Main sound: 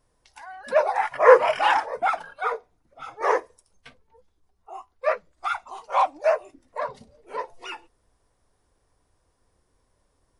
dog bark